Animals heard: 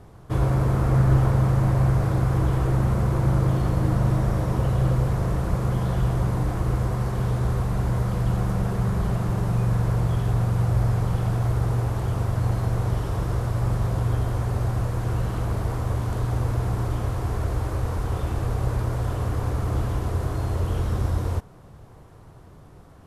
unidentified bird